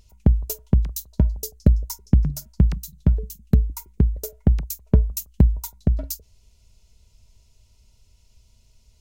MIDI/OSC lines generated with Pure-Data and then rendered it in Muse-sequencer using Deicsonze and ZynAddSubFX synths.
loop, modern, ambient, elektro, electronika, electro, techno, electronic, synth, bpm-128, music, new, 4